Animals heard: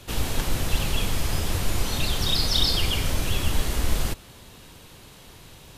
Hermit Thrush, Mourning Warbler, Red-eyed Vireo